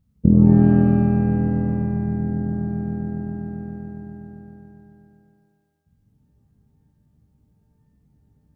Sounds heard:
bass guitar, guitar, plucked string instrument, musical instrument, music